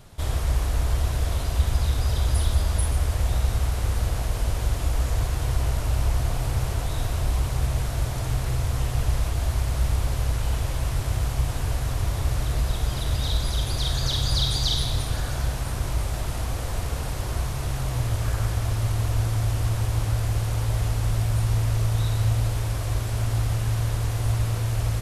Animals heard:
Ovenbird